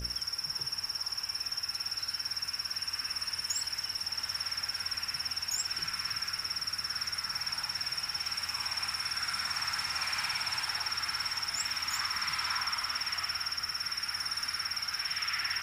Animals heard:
Red-cheeked Cordonbleu